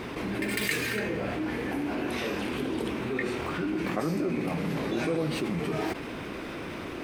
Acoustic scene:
crowded indoor